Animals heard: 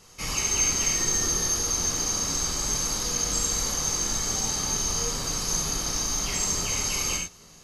Black-faced Antthrush, Gray-fronted Dove, White-winged Becard